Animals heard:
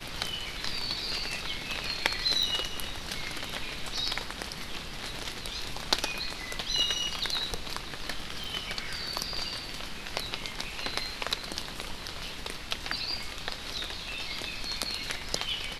Apapane, Hawaii Akepa, Iiwi, Red-billed Leiothrix